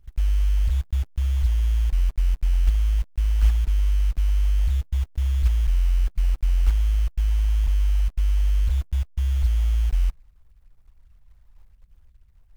Roots rasta reggae